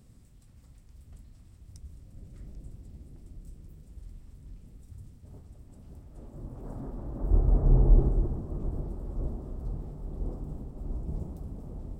distant storm 2
Distant thunder storm. Gentle rain and non-stop thunders. Recorded on Marantz PMD 661 MKII built in stereo mics.